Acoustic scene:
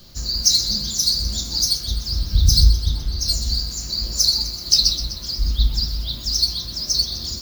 park